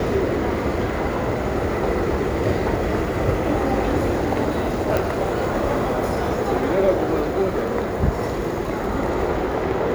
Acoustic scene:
crowded indoor